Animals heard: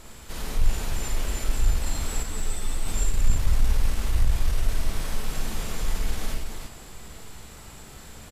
Golden-crowned Kinglet, Mountain Chickadee